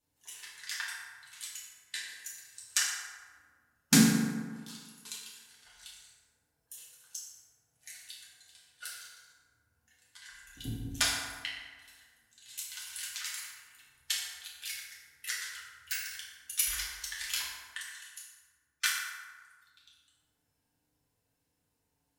GUNMech M1 GARAND HANDLING MP
Field recording of an M1 Garand being handled, shaken, aimed, and bumped. This sound was recorded at On Target in Kalamazoo, MI.
rifle, handling, grand, firearm, magazine, ping, garand, rustle, caliber, shake, 30, gun, 30caliber, m1garand